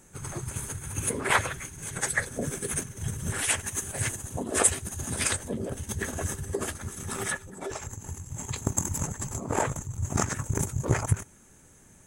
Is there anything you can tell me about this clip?
csound - convtest
Testing csound's cross-synthesis opcodes on some field recordings.
ORCH:
kr = 4410
ksmps = 10
nchnls = 2
zakinit 2, 2
instr 1
aconv1 cross2 a1, a3, 4096, 8, 99, 1
aconv2 cross2 a2, a4, 4096, 8, 99, 1
aconv1 diff aconv1
aconv2 diff aconv2
zaw aconv1, 1
zaw aconv2, 2
outs aconv1*(p4), aconv2*(p4)
endin
instr 2
a3 zar 1
a4 zar 2
aconv1 cross2 a1, a3, 4096, 8, 99, 1
aconv2 cross2 a2, a4, 4096, 8, 99, 1
aconv1 diff aconv1
aconv2 diff aconv2
outs aconv1, aconv2
endin
SCORE:
;GAUSSIAN WINDOW
f99 0 4096 20 6 1
i1 0 34 1
i1 34 34 0
i2 34 34
e
concrete, convolution, cross-sythesis, noise, spectral